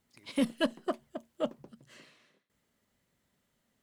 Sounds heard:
giggle, laughter, human voice